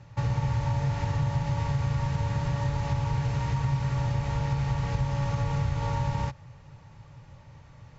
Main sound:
fan